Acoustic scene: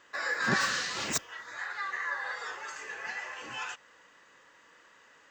crowded indoor